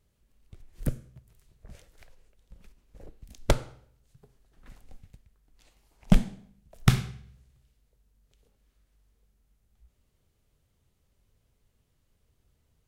sound of a large book being closed. recorded with Rode NT4 mic->Fel preamplifier->IRiver IHP120 (line-in)/ sonido pgrave producido cerrando bruscamente un libro